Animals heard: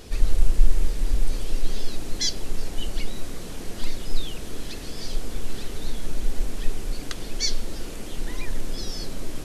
Hawaii Amakihi, House Finch